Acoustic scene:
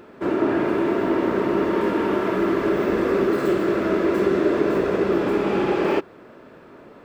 subway station